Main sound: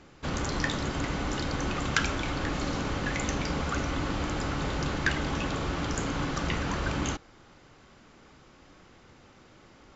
pump